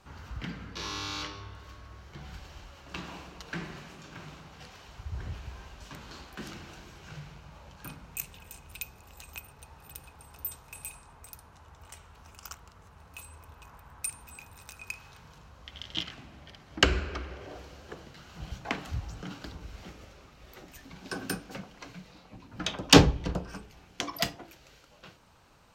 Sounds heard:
bell ringing, door open close, footsteps, keychain